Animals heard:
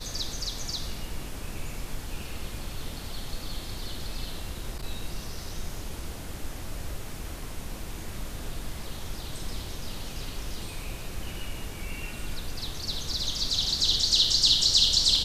American Robin, Black-throated Blue Warbler, Ovenbird